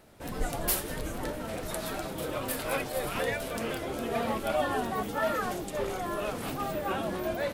field recording of a market in Britanny, France. Voices, bits of conversations in french, sellers.
Bretagne, Britanny, France, french-language, march, market, Quiberon